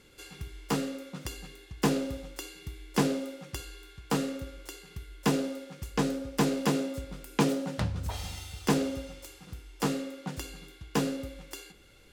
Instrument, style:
drum kit, rock